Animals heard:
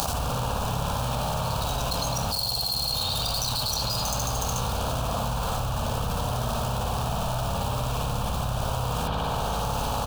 Northern Cardinal, Winter Wren